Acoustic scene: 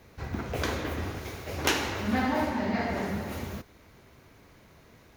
elevator